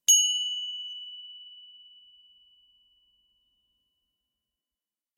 Small bronze bell.
small, bell